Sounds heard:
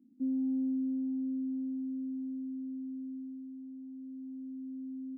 bass guitar, guitar, plucked string instrument, musical instrument, music